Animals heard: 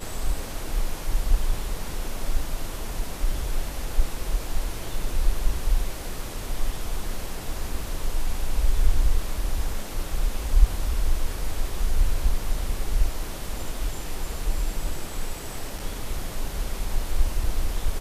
Golden-crowned Kinglet